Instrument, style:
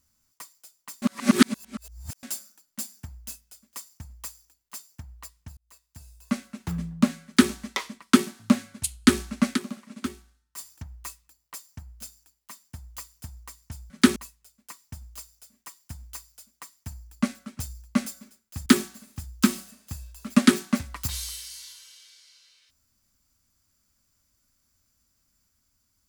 drum kit, neworleans